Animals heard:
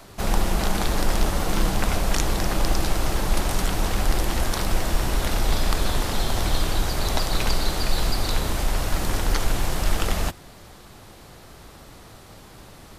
Black-throated Green Warbler, Ovenbird